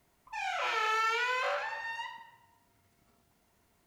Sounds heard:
squeak